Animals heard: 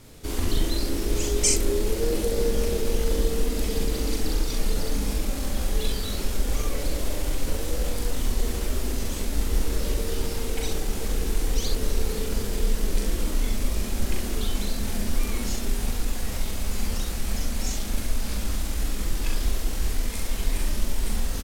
Chinese Hwamei, Hawaii Amakihi